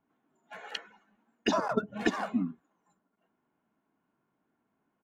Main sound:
cough